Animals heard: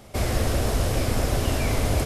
Northern Cardinal